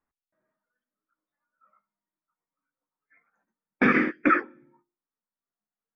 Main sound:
cough